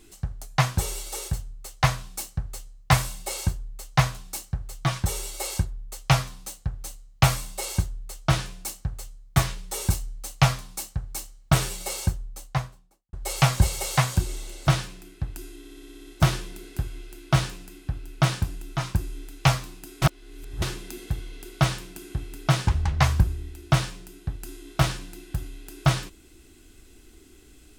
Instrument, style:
drum kit, rock